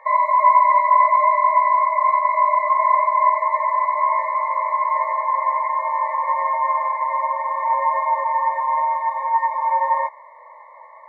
High-pitched, soaring vocal sound with slowly undulating pitch and volume.